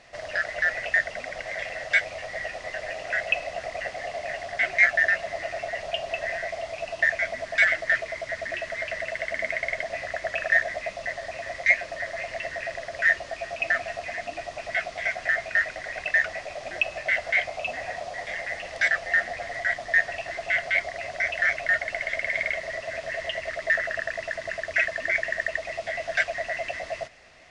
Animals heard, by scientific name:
Boana bischoffi, Leptodactylus latrans, Rhinella icterica, Sphaenorhynchus surdus